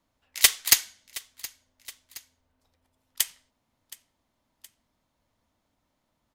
shotgun rack
Racking and dry-firing of my Mossberg 590a1
gun, rack, reload, shotgun